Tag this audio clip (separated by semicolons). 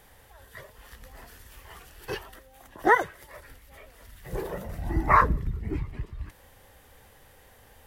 Great-Dane; ridgeback; dog-bark